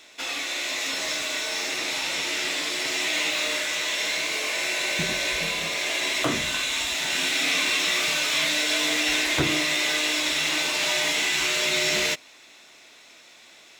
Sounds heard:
vacuum cleaner